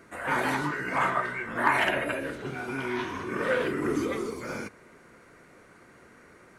Zombie Group 1B
Multiple people pretending to be zombies, uneffected.
dead-season, ensemble, group, horror, monster, roar, snarl, solo, undead, voice, zombie